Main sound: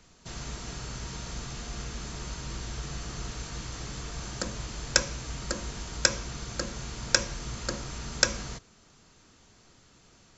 valve